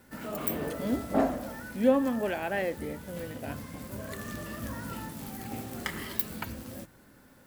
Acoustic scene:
restaurant